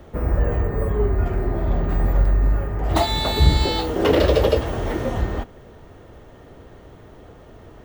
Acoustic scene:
bus